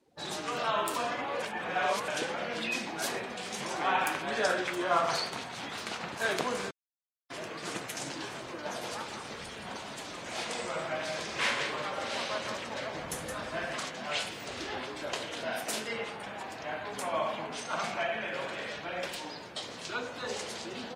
crowd ext light students on covered concrete path of university campus could be courtyard boomy voices echo scratchy steps kinda too close for ambience Mbale, Uganda, Africa 2016
Africa, campus, courtyard, crowd, ext, light, students, Uganda